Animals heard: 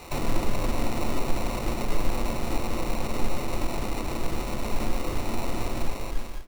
Dark-eyed Junco